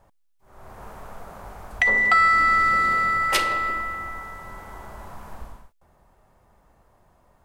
Elevator ding dong
Always open for feedback, always trying to learn.